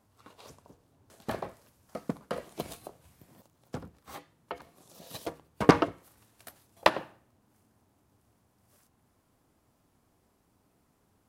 Ascending to the second floor in my grandmother's barn. Assortment of thumps and squeaks, including a horribly loud, squeaky pulley and a pedal-operated flywheel thing, and some good footsteps going up and down a wooden staircase.